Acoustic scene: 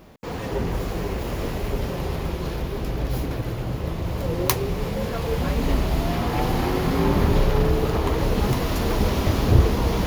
bus